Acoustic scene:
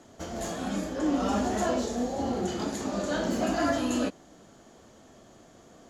restaurant